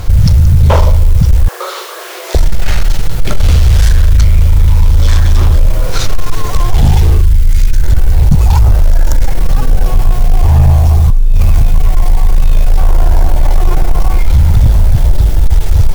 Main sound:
mosquito